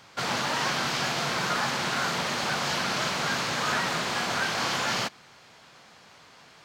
geese copake farmland 1
Rural ambience with Canadian geese near the hamlet of Copake Falls, in rural upstate New York, USA, in October, at dusk. Geese gathering and calling to one-another in the distance in a harvested field. Crickets and other nocturnal insects chirping in the nearby vicinity. In the distance, the rapids of a stream and far-off highway traffic.
Recorded with a Sony PCM-D50 with 120-degree mic pattern (wide stereo imaging). High-pass EQ applied.
(1 of 2)
geese, new-york, copake, columbia-county, ambience, farmland, rural, evening, ambient, crickets, canadian-geese